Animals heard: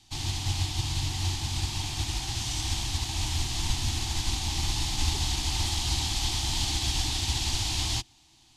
Gray Catbird